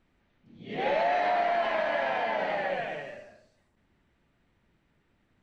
Audience Unison Yes
Recorded with Sony HXR-MC50U Camcorder with an audience of about 40.
crowd, audience, yes, unison, mob